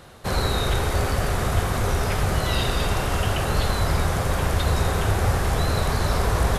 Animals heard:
Eastern Phoebe, Red-winged Blackbird